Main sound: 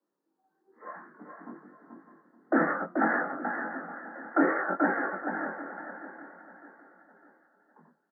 cough